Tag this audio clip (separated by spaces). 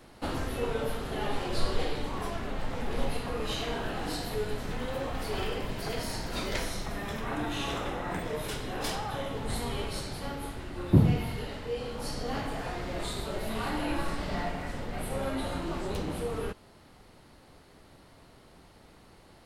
airlines airport ambience amsterdam announcement call field-recording flight gate h1 schiphol zoom zoomh1